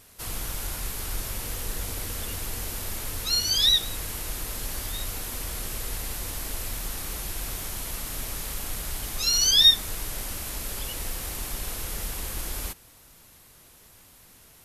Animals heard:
Hawaii Amakihi